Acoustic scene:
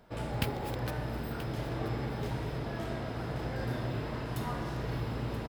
subway station